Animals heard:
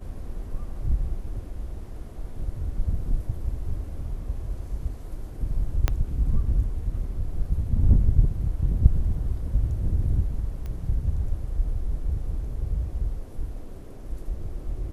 Canada Goose